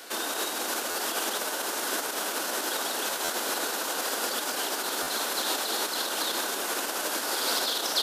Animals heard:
Eastern Wood pewee, Ovenbird